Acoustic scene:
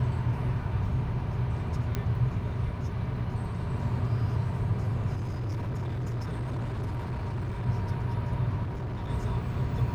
car